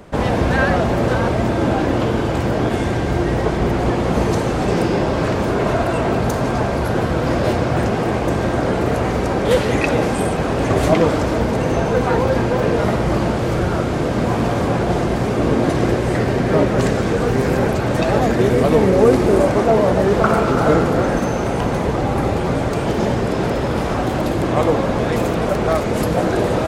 AMB MERCADO PUBLICO 1 porto alegre brasil
alegre, ambience, market, porto, public